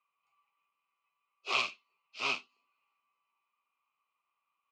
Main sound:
sniff